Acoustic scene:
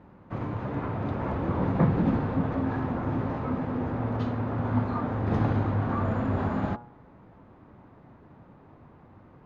bus